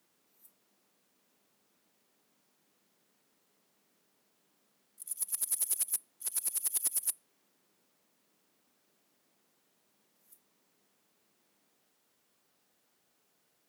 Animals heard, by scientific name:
Pholidoptera frivaldszkyi